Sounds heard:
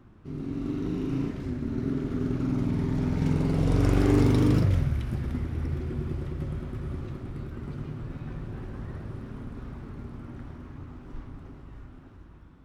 car passing by, car, motor vehicle (road), vehicle